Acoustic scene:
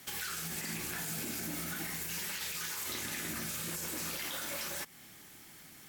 restroom